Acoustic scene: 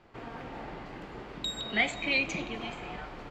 subway station